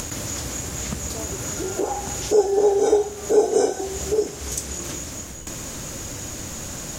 Howler Monkey call on the Yucatan Peninsula
This is the sound of a male Howler monkey calling to other monkey's in the jungle of Mexico's Yucatan Peninsula
Yucatan-Peninsula, Howler-monkey, Yucatan, Mexico, monkey